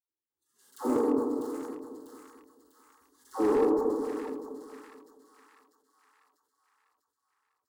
Trichosurus vulpecula Grunts
Brushtail possum (Trichosurus vulpecula) warns off another while it is guarding an apple.